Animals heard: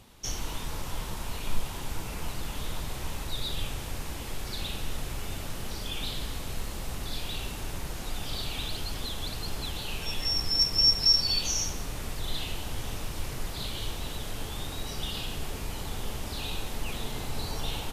Black-throated Green Warbler, Common Yellowthroat, Eastern Wood pewee, Red-eyed Vireo